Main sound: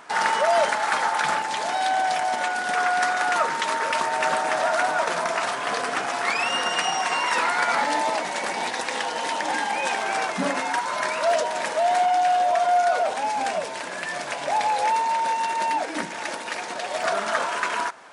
shout